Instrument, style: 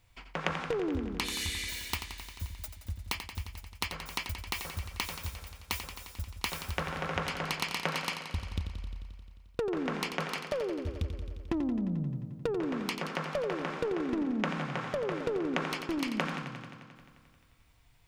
drum kit, reggae